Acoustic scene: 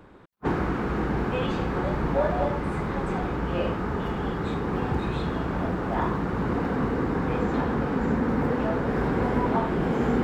subway